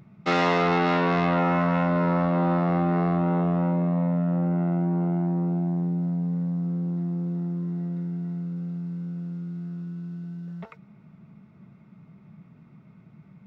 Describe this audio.
Two octaves of guitar power chords from an Orange MicroCrush miniature guitar amp. There are two takes for each octave's chord.
amp, chords, distortion, guitar, miniamp, power-chords